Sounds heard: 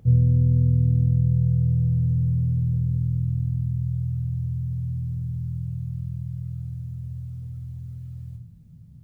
guitar, plucked string instrument, musical instrument, music